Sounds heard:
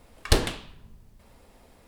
slam, door, domestic sounds and home sounds